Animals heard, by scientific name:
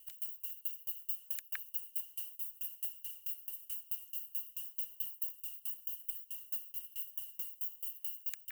Tessellana tessellata